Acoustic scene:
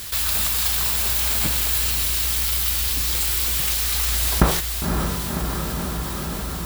kitchen